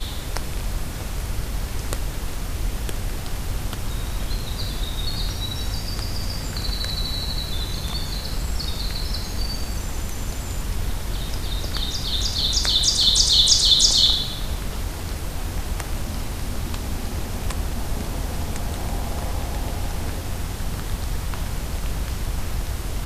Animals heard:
Ovenbird, Winter Wren